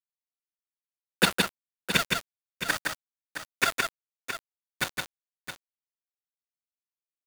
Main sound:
cough